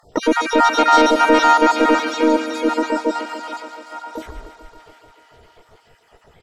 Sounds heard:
wind instrument and woodwind instrument, musical instrument, music